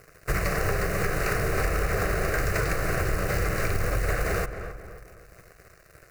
Rain On Skylight
A stereo recording of rain on a skylight. Rode NT-4 > Shure FP 24/SD Mix Pre > Sony PCM M10